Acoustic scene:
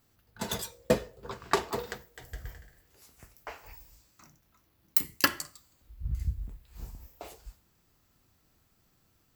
kitchen